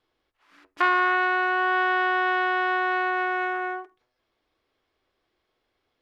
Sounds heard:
trumpet, brass instrument, musical instrument, music